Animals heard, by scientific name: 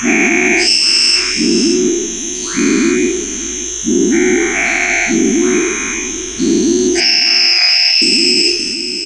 Boana raniceps, Dendropsophus minutus, Dendropsophus nanus, Leptodactylus fuscus, Leptodactylus labyrinthicus